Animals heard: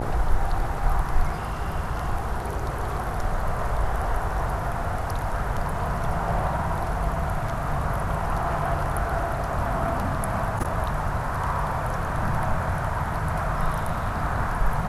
Red-winged Blackbird